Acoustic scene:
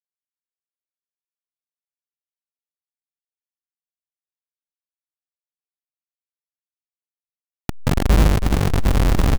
street